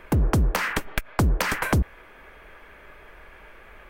acidized beats with fx
acidized, beats, fx